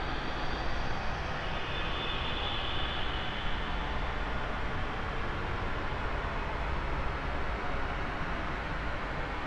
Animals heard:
Red-eyed Vireo